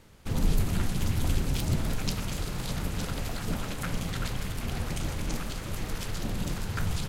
rain and thunderclap.
recording Turkey/Istanbul/Fındıkzade 2008